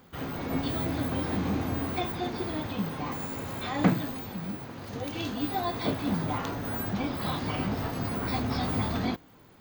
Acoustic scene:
bus